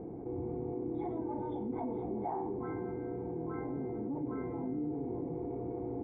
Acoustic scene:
subway